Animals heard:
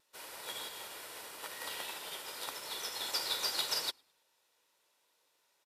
Blue-headed Vireo, Hermit Thrush, Ovenbird